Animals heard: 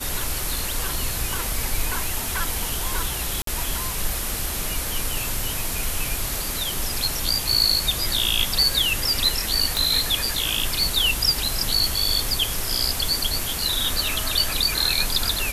Erckel's Francolin, Eurasian Skylark